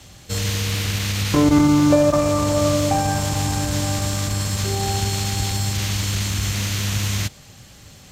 s piano to tape
Some piano notes recorded to a bad tape with Panasonic RQ-A220 player/recorder/radio.
piano, cassette, noise, lo-fi